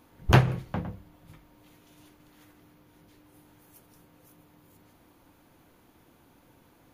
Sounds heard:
wardrobe drawer open close